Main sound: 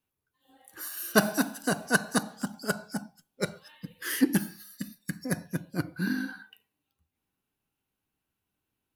laughter